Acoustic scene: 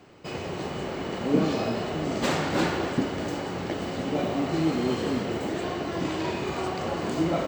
subway station